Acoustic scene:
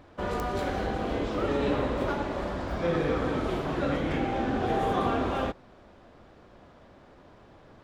crowded indoor